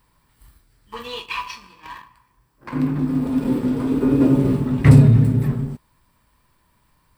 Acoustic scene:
elevator